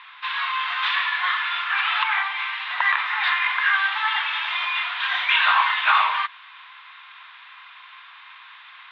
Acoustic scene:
restaurant